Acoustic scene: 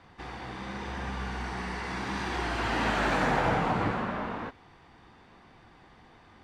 residential area